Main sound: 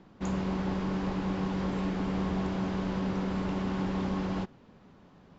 pump